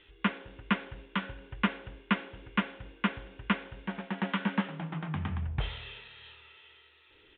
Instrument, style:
drum kit, punk